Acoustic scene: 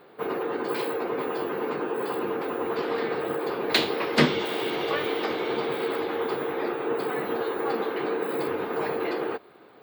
bus